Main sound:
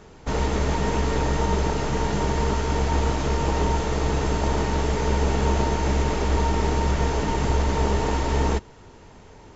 fan